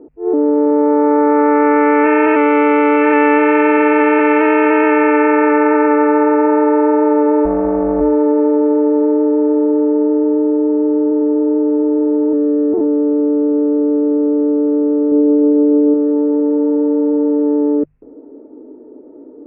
sad bit one
My Bit One having a tuning moment.
bit, one-analogue-synth-pad